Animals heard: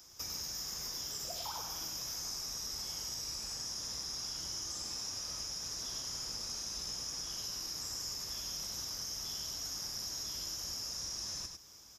Hauxwell's Thrush, Russet-backed Oropendola, Undulated Tinamou